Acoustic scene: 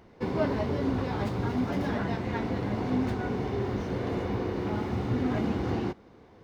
subway